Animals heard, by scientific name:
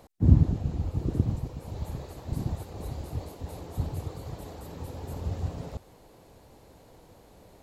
Yoyetta celis